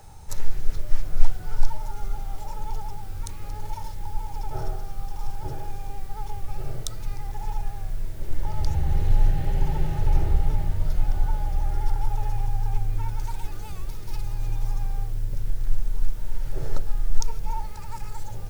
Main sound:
mosquito